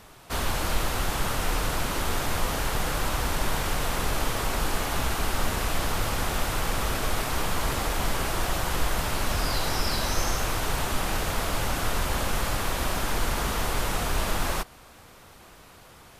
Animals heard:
Black-throated Blue Warbler